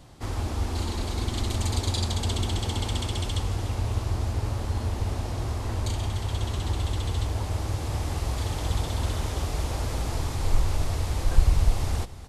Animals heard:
Belted Kingfisher